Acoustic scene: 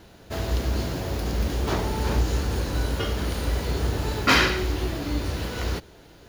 restaurant